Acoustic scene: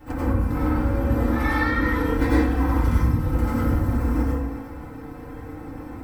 park